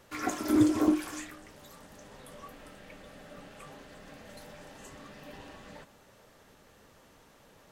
Flush-Plunge-Flush
Full sequence including flushing a toilet, plunging a bit, then flushing again.